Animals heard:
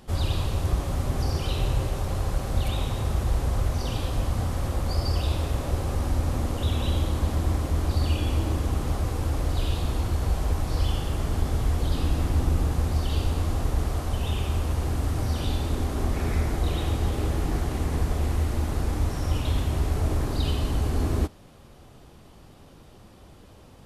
Red-eyed Vireo